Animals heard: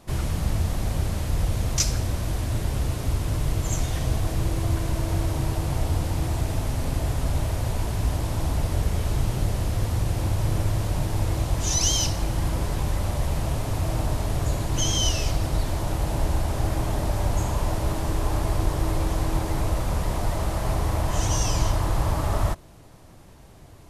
Gray Catbird, unidentified bird